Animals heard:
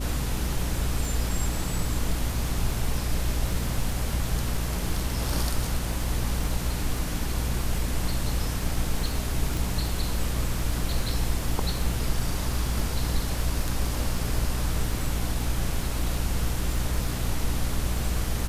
Golden-crowned Kinglet, Red Crossbill, Red Squirrel